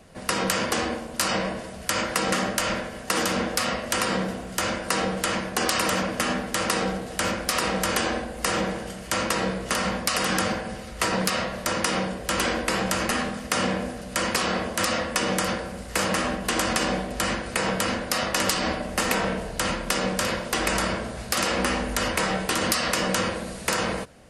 rain drops
Recorded on mid-summer (that looked like mid-autumn) day 2010 in Vilnius with a simple Olympus voice recorder. I placed an old piece of metal sheet on a broken glass fish tank near a garage wall to catch the drops, recorder was placed in the middle of the sheet. The rain was very light and fine, later it intensified and became lighter again - all this is heard in the recording. Unfortunately three recorder beeps are heard at the end signaling that it was running out of memory. I later decided to leave them in as it quite unexpectedly added some drama to the whole record...
drops, march, rain, sheet, tin, water